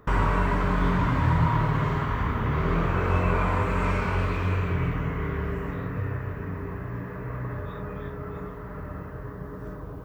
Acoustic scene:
street